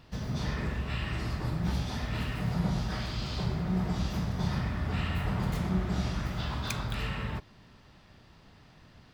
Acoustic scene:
restaurant